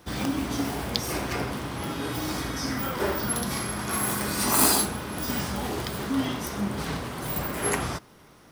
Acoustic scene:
restaurant